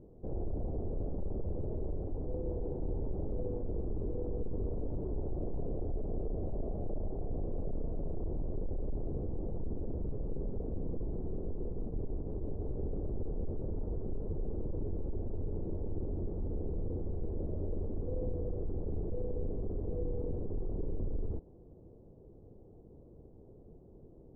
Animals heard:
Mourning Dove, Yellow-rumped Warbler